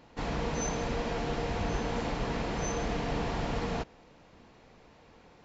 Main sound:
fan